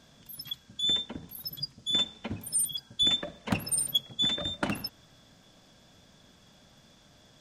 CR DoorHingeSqueak
A squeaky hinge of a door opened and closed repeatedly.
door, metal, hinge